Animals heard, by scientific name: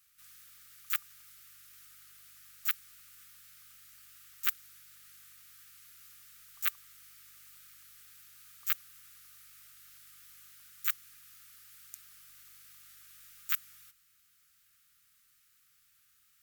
Phaneroptera falcata